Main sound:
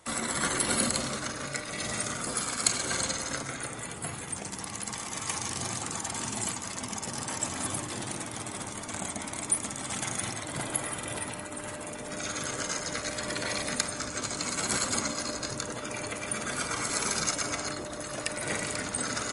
bicycle